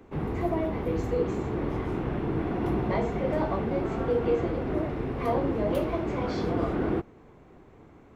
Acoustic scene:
subway